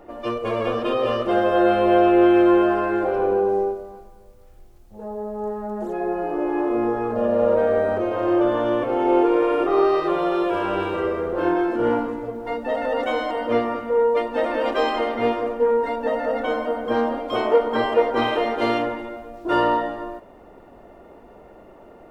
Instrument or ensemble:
wind octet